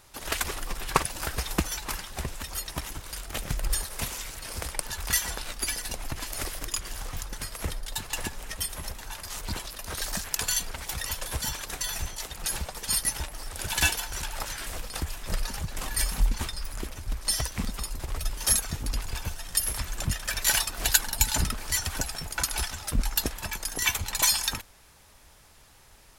horse steps and chain
Close up of loud horse steps on a forest soil, the a few steps on a road. Rattling of metalic chains.
Frane, jan 2023.
recorded with Shoeps CMC6 MK41
recorded on Sounddevice mixpre6